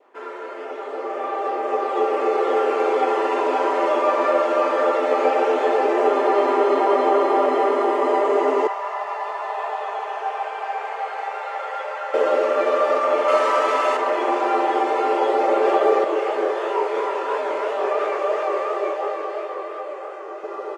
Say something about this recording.
Pad, created for my album "Life in the Troposphere".